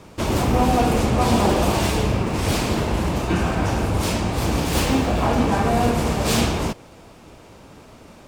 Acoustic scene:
subway station